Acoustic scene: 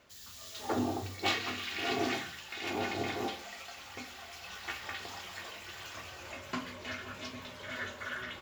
restroom